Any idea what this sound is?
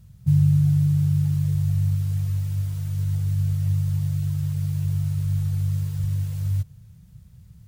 Dadd2 full OK
Standard open Dadd2 chord. The same as A Major except the E (1st) string is open. Down strum. If any of these samples have any errors or faults, please tell me.
clean, acoustic, guitar, nylon-guitar, open-chords